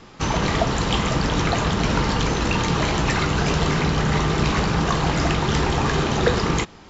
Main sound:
pump